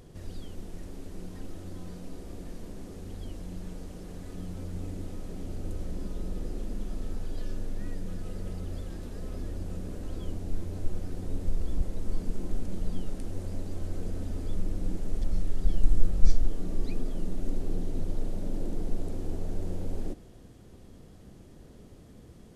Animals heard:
Hawaii Amakihi